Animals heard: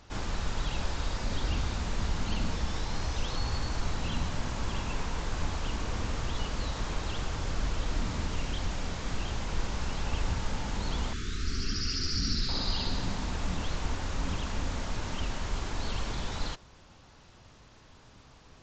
Black-throated Green Warbler, Eastern Wood pewee, Ovenbird, Pine Warbler, Red-eyed Vireo